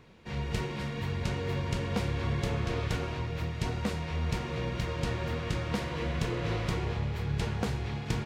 Genre: Cinematic
Track: 64/100
Trying my new drum library.